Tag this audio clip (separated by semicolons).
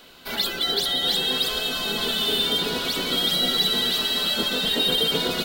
electrical; electronic; electronica; experimental; noise